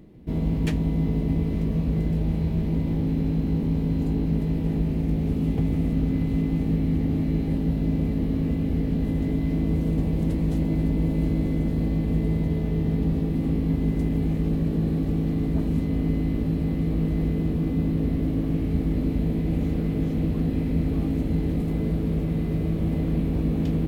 Boeing 767 take-off from Heathrow Airport (internal - business class)
Sound recorded of a Delta Airlines Boeing 767 taxiing and taking off from Heathrow Airport. Internally - recorded from a seat in business class (oo posh!)
767, aircraft, airplane, boeing, flight, internal, jet, plane, take-off